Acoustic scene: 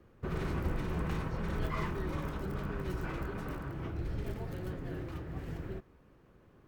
bus